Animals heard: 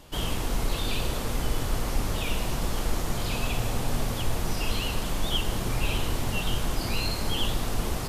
Red-eyed Vireo, Scarlet Tanager